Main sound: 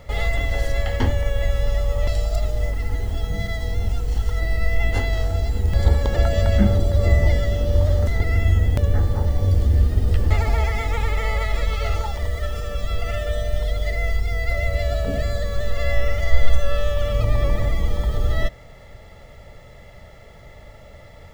mosquito